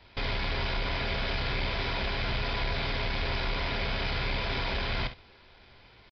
Created using spectral freezing max patch. Some may have pops and clicks or audible looping but shouldn't be hard to fix.
Soundscape, Atmospheric, Sound-Effect, Perpetual, Freeze, Everlasting, Still, Background